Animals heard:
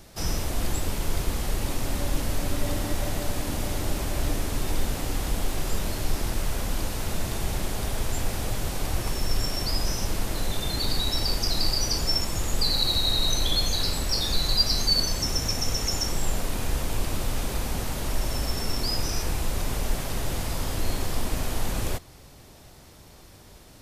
Black-throated Green Warbler, Winter Wren